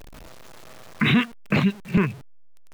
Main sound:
throat clearing